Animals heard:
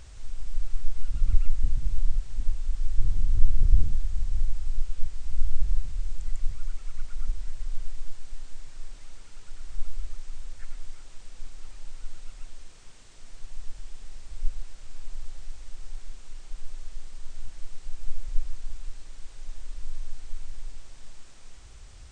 Band-rumped Storm-Petrel